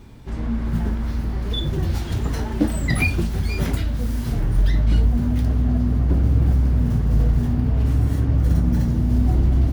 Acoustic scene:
bus